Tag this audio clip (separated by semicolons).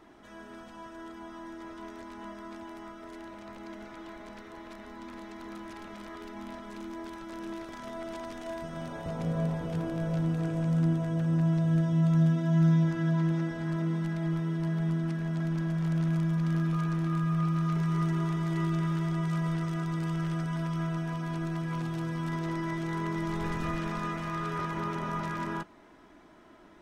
ambient; guitar; long-reverb-tail; drone